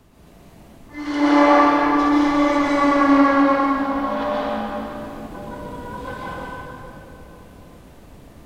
Ship sinking down a plughole
A sound montage of a gate, my bath, and an ambient ocean recording.
sea, ship